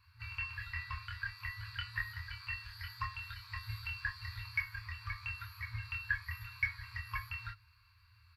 Bells Loop
Dreamy Bells sequence with background insects and night sounds. Produced with Absynth 3, from Native Instruments.